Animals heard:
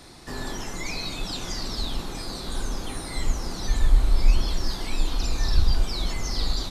Rufous-collared Sparrow, Yellow-backed Oriole